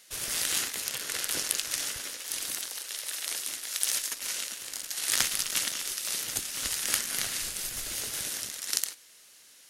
20180129 Bubble wrap
bubble, onesoundperday2018, plastic, wrap